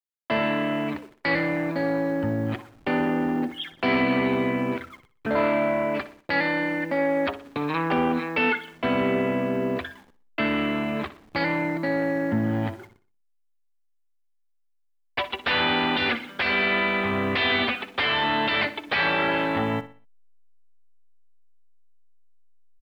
This is a set that came out of exploration of one idea and chord sequence. I played it in different dynamics and pickup combinations (basically all rhythm parts are both pickups and riffs are neck pickup but I'm sure you can tell that right away). The chords are Em7/Cmaj7/Dsus2/A7.